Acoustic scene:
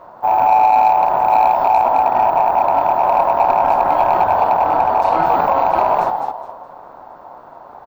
bus